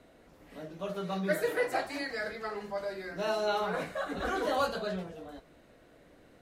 Crowd Small Place
place, crowd